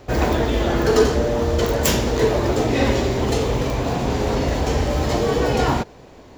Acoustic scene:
crowded indoor